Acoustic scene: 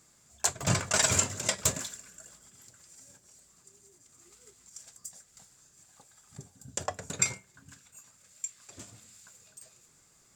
kitchen